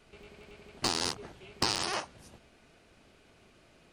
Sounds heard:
fart